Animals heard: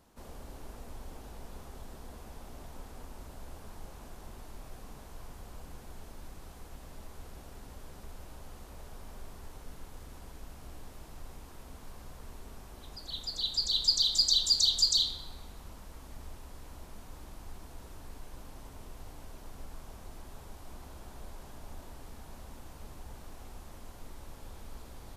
Ovenbird